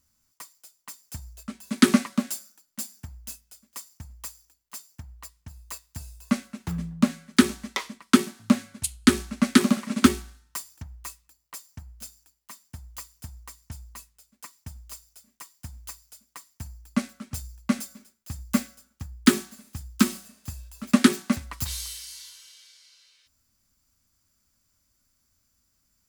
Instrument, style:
drum kit, neworleans